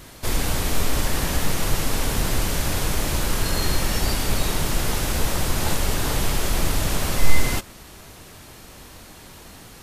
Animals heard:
Hermit Thrush